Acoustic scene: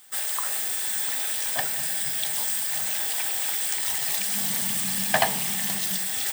restroom